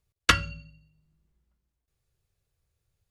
Metallic clang. Created by banging a baking pan with a bass drum mallet of several different materials, then layered.
foley, metal, hit, clang